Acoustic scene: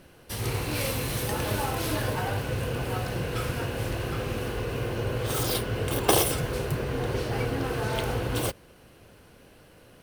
restaurant